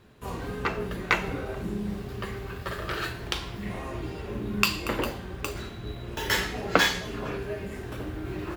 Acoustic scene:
restaurant